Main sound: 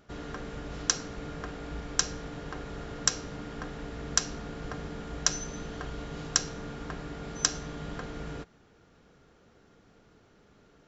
valve